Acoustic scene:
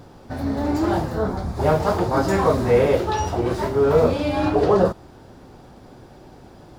crowded indoor